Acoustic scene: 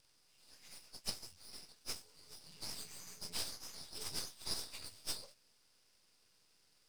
kitchen